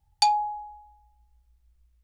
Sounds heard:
marimba and xylophone, mallet percussion, percussion, musical instrument, music